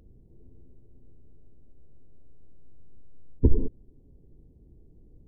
High Tension One Beat Sequence
A percussive sound effect created using a Samson USB Studio microphone, an empty cardboard wrapping paper roll, and Mixcraft 5.
Percussion, sound-effect